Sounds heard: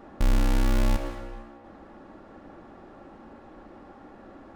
alarm